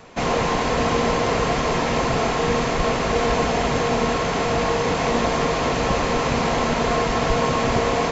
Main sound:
fan